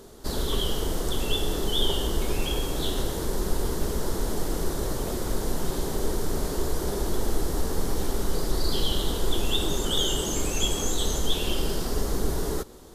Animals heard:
Black-and-white Warbler, Mourning Warbler, Scarlet Tanager